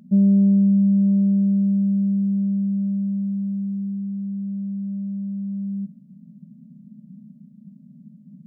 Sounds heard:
bass guitar, guitar, plucked string instrument, musical instrument, music